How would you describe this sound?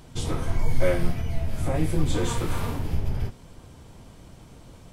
Squeaky Tram interior in Amsterdam
city, squeaky, field-recording, traffic, ambience, noise, trams, street, Netherlands, Amsterdam, tram